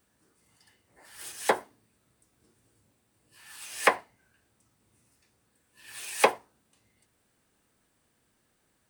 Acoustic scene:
kitchen